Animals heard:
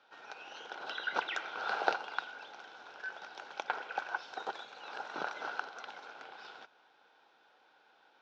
Iiwi, Omao